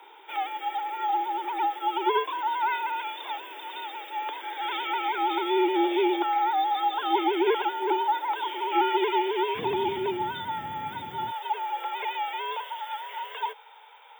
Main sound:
mosquito